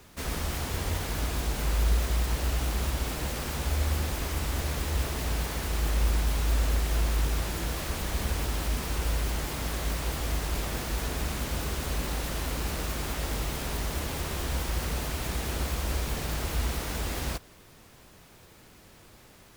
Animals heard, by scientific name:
Chorthippus acroleucus